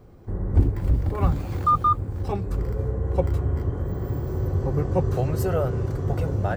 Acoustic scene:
car